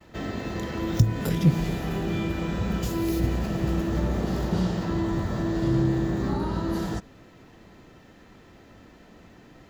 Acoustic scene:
cafe